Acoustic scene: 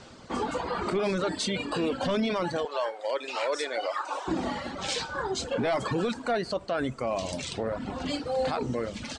cafe